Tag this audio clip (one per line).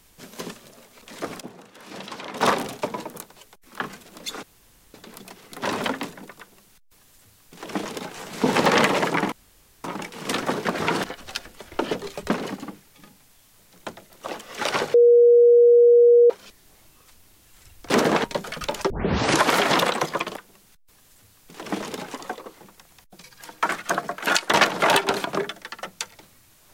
foley
handling
Wood